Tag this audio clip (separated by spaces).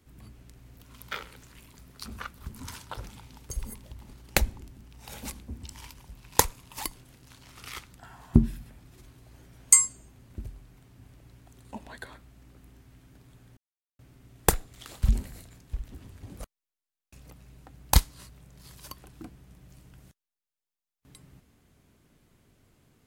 flesh violence gore horror slasher horror-fx splat knife stabbing foley blood death bloodsplat horror-sfx horror-effects